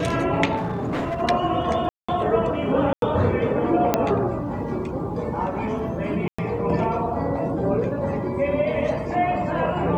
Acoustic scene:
cafe